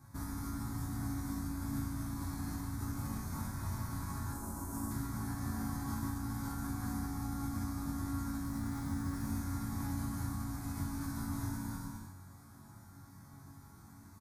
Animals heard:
Hermit Thrush, Red-breasted Nuthatch